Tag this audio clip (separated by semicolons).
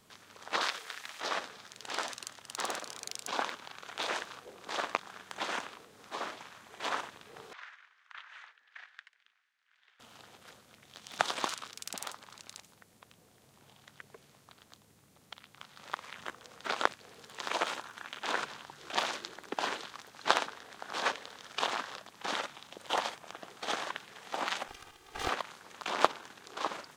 High-Desert; Crunch; Walking; Crunching; Arizona; Footsteps; Solitude